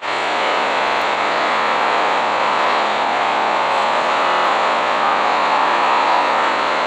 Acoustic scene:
street